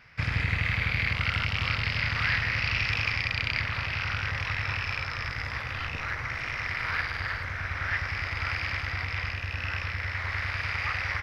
a bike was crossing while recording